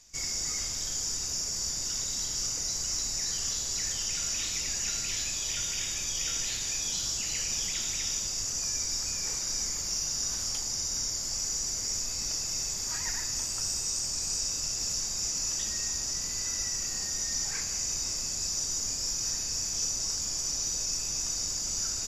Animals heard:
Black-faced Antthrush, Buff-breasted Wren, unidentified bird